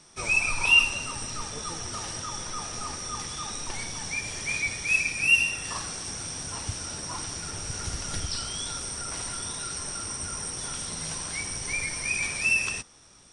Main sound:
bird chirp